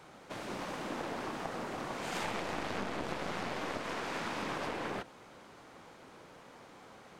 soft waves
Steady wave ambience
ambience, beach, coast, ocean, sea, seaside, shore, surf, wave, waves